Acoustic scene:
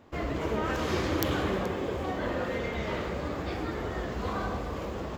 crowded indoor